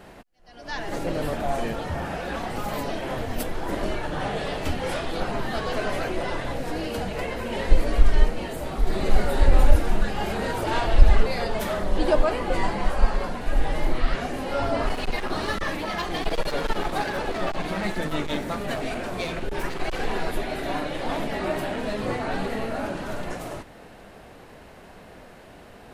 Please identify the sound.
Universidad Catolica Andres Bello Caracas. Cafe
UCAB Main Cafe. Spanish speaking students. Crowded. Recorded with Zoom H4.
Caracas, Bello, Montalban, Andres, Catolica, Cafetin, Universidad